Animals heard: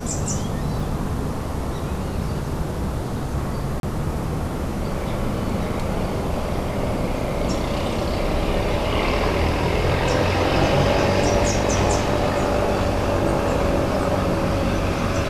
Rufous-capped Warbler